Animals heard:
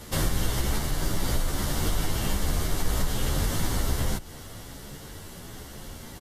Red-eyed Vireo